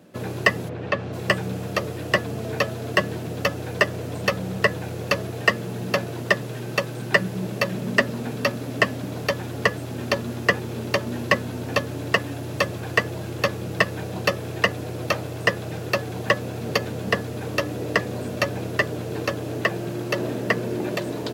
Pendel-Uhr
Ticking of an old clock
Clock, Sound-effect, Ticking